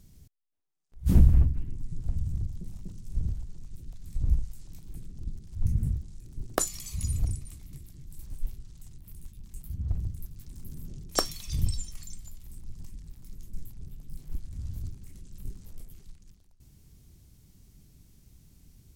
Burning(improved)
burning, glass, car, fire